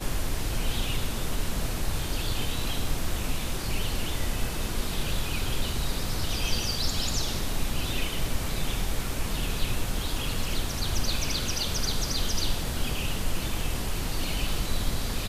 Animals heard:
Chestnut-sided Warbler, Eastern Wood pewee, Ovenbird, Red-eyed Vireo, Wood Thrush